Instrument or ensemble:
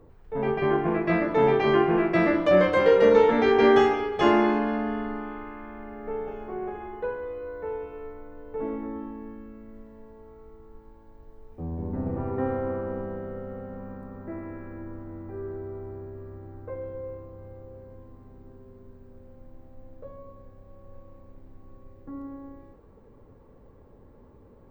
solo piano